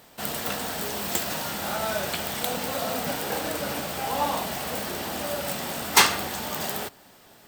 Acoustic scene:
restaurant